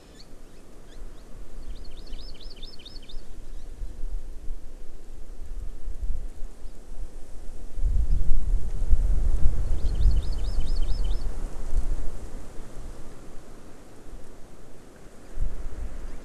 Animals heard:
Hawaii Amakihi